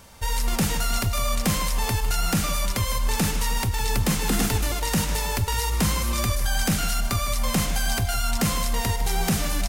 Busybody Loop
Another clip from one of my uncompleted tracks. Like all my loops, it is not even 50% finished and is for anybody to do as they wish.
compression, flange, hats, house, limiters, reverb